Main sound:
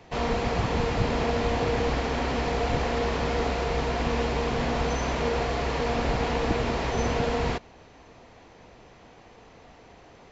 fan